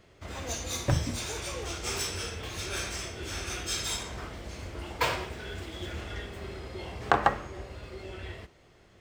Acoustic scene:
restaurant